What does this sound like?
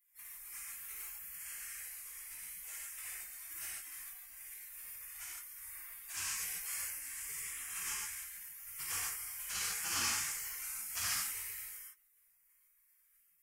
Piccadilly Circus Undergound Station Foyer
Standing in the foyer at Piccadilly Circus Underground station.
If you would like to support me please click below.
Buy Me A Coffee
UK, Transport, Lobby, Tube, Atmosphere, Ambience, Metro, London-Underground, Trains, Busy, TFL, Public-Transport, Atmos, Foyer, City, Subway, Commute, England, Public, Underground, United-Kingdom